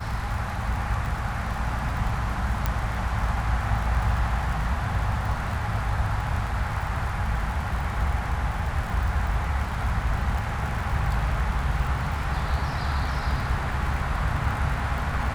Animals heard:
Common Yellowthroat